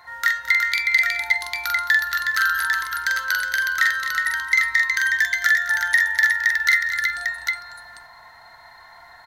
Dancing Ducks Music Box
This music box was once in my nursery as a baby. This is an edited recording of the song playing once and looping perfectly. I also have one of me winding it up and letting it play through. In the key of F major.